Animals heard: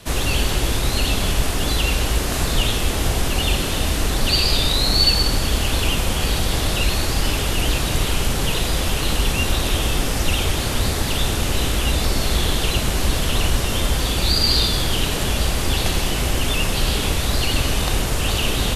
Eastern Wood-Pewee, Red-eyed Vireo